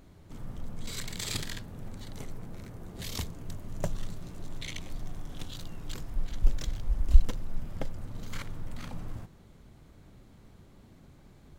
Sound Walk - Skateboard
Skateboard going past
skate, skateboard, skateboarding, wheels